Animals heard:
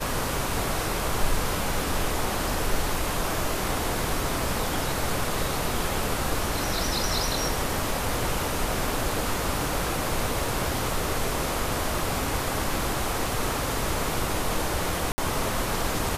MacGillivray's Warbler